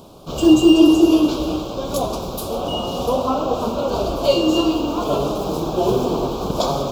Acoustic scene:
subway station